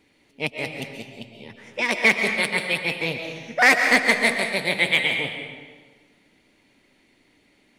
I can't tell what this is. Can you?
Try-hard mischievous laugh.
Voice, Laugh, Wheeze, Happy-Laugh, Creepy-Laugh, Laughing